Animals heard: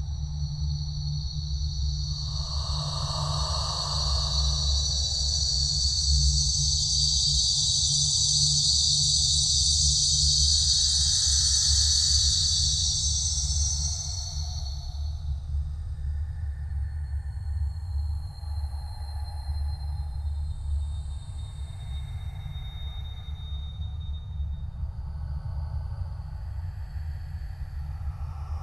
Black-capped Chickadee, Gray Catbird, Ovenbird